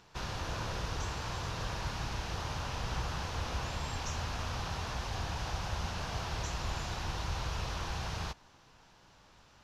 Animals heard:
unidentified bird